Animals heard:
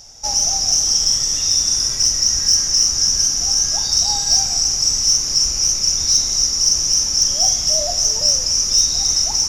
Black-faced Antthrush, Fasciated Antshrike, Hauxwell's Thrush, Piratic Flycatcher, Plumbeous Pigeon, Ruddy Pigeon, unidentified bird